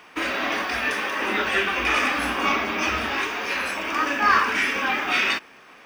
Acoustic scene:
restaurant